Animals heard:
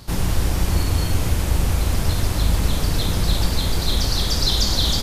Black-throated Green Warbler, Ovenbird